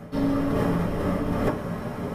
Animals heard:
Ovenbird